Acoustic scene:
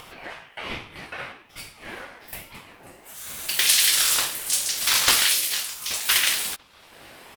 restroom